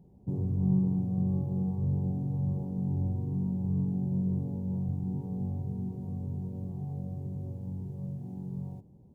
Ambient Wave 40
Drums, Atmosphere, Cinematic, Ambient, Ambiance, Looping, Drone, Loop, Sound-Design, Piano